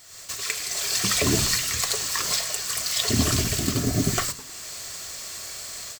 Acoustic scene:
kitchen